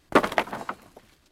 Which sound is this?
Slightly jumping on a pile of wooden rubble.
event, jump, pile, rubble, short, wood, wooden